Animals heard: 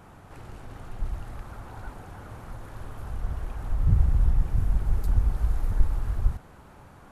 American Crow